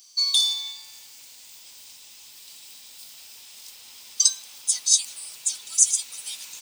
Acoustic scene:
car